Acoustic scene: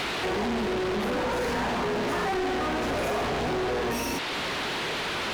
cafe